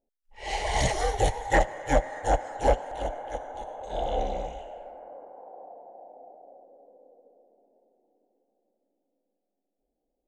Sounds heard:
laughter, human voice